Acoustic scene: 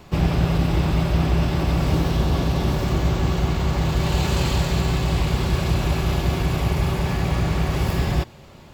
street